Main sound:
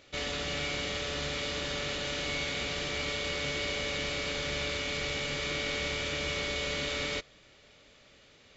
pump